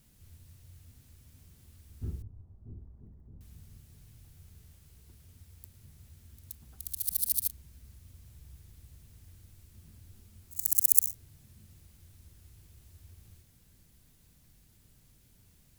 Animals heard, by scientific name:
Chrysochraon dispar